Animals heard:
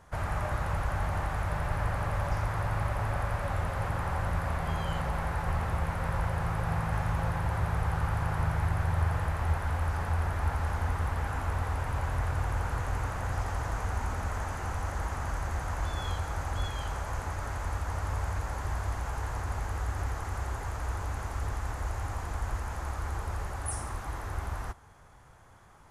Blue Jay